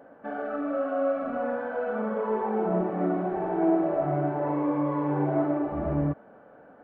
A haunted organ played in a haunted place by a ghost in a haunted key of D major. The key is haunted because each note has a little bit of detuning so it might not be well suited for every D major western-music composition.
Organ created and processed in the Venom Audio Synthesizer. Recorded in Sony Sound Forge 10.